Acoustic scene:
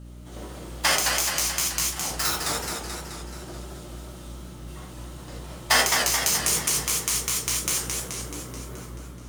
kitchen